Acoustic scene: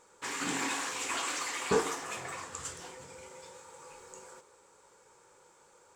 restroom